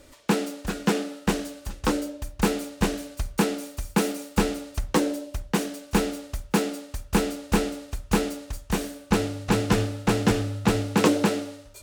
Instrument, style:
drum kit, jazz